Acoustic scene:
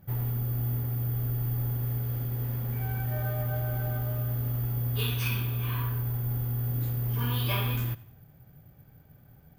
elevator